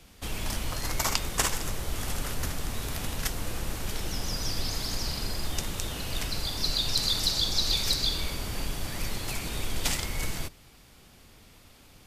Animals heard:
Chestnut-sided Warbler, Dark-eyed Junco, Ovenbird, Rose-breasted Grosbeak, White-throated Sparrow